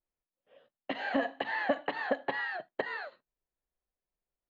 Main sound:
cough